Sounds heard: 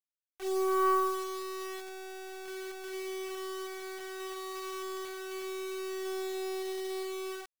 wind instrument and woodwind instrument, musical instrument, music